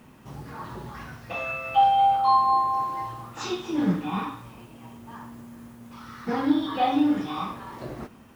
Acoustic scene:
elevator